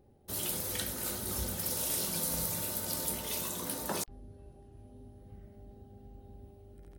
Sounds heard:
running water